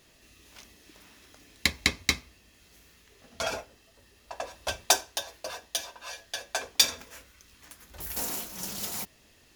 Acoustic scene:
kitchen